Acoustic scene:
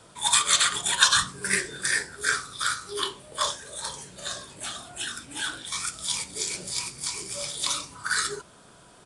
restroom